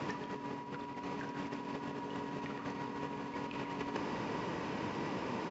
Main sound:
pump